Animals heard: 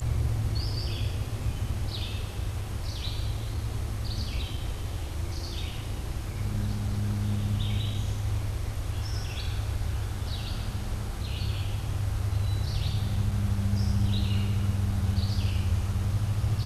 Black-capped Chickadee, Red-eyed Vireo